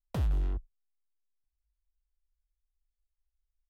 kick hardcore
made by mixing synthesized sounds and self-recorded samples, compressed and EQ'd.